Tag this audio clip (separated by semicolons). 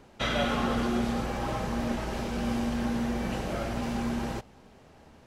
gym; lift; sony-ic-recorder; strong